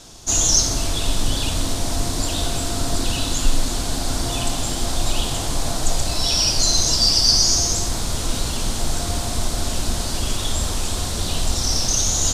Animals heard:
Black-throated Blue Warbler, Black-throated Green Warbler, Northern Parula, Red-eyed Vireo